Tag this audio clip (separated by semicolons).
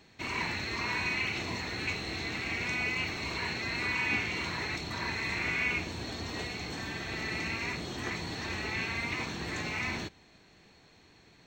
beach; frogs; loud; Queensland; rainforest; strage